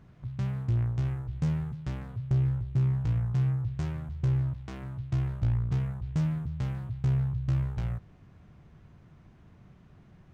This is a sequence made from a bass stab that came from a Future Music Sound CD (free rights) then effected in free tracker program, Jeskola Buzz. Recorded at C2 44kh stereo ~ Enjoy :)